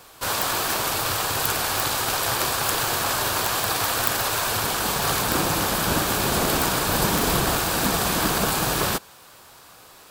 Rainstorm and Thunder
Recorded using my Droid Turbo in the windowsill and has surprisingly good sound quality. Thunder is consistent and perfect for ambience.
raining, ambient, window, thunder, thunderstorm, nature, ambience, wind, field-recording, inside, weather, night, shower, thunder-storm